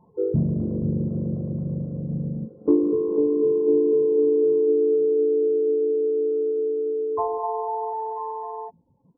Harmonic Horror - Envy
creepy, dark, demon, doom, drama, dramatic, evil, fear, fearful, haunted, hell, intense, nightmare, paranormal, phantom, scary, spectre, spooky, strings, terrifying, thrill, thriller